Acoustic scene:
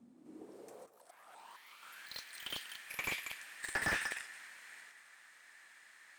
kitchen